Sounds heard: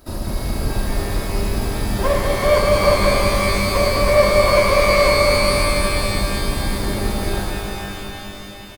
bird, wild animals, animal